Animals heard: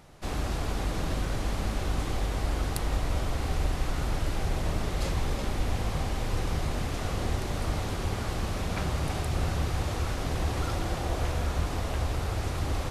American Crow